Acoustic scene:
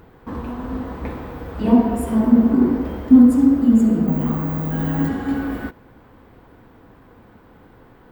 subway station